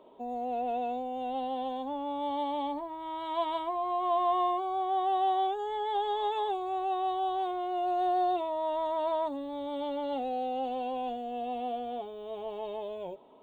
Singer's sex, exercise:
male, scales